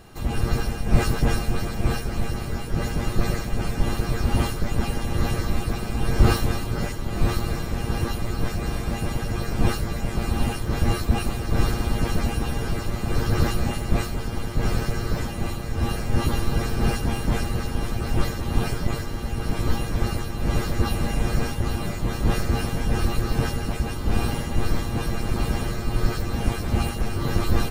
1.This sample is part of the "Noise Garden" sample pack. 2 minutes of pure ambient droning noisescape. Nice bubbling harmonic noise.